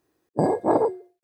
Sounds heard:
glass